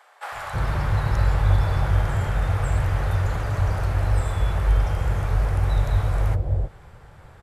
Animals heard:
American Goldfinch, Black-capped Chickadee, Common Yellowthroat, Song Sparrow